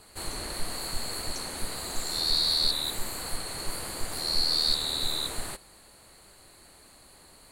Crickets and river in China (Songpan)
china, cicada, cricket, crickets, emei, field-recording, insects, nature, night, river, shan, summer